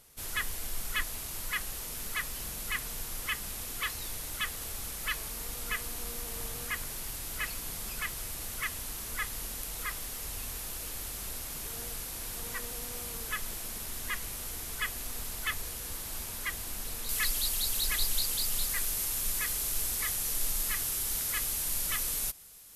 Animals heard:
Erckel's Francolin, Hawaii Amakihi